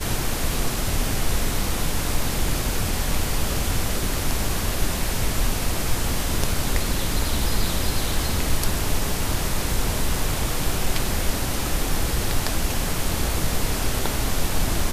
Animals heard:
Ovenbird